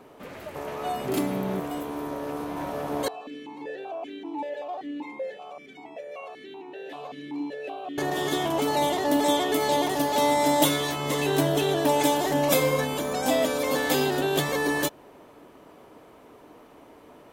20071209.reel.start
the beginning of a traditional reel played in street performance by two guys with the uilleann pipes and bouzouki. As I had requested permission to record one of them says in Spanish 'let's play something nice'
traditional, bouzouki, uilleann-pipes, reel